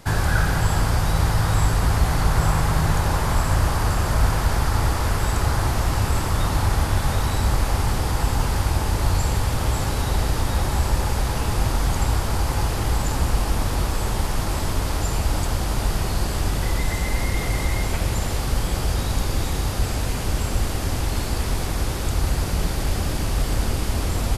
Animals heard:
American Crow, unidentified bird